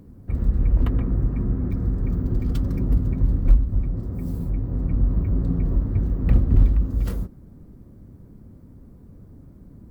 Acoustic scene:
car